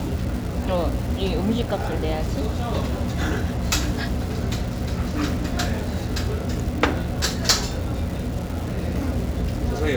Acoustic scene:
restaurant